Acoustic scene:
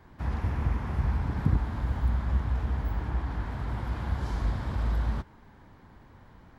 street